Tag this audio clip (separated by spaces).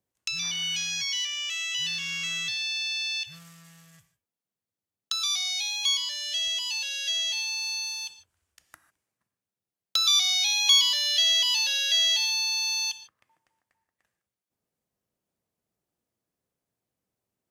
8210 cellphone mobile mobilephone nokia ringtone